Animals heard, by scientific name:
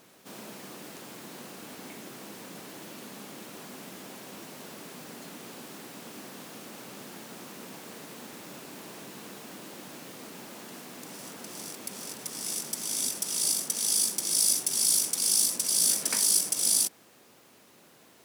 Chorthippus eisentrauti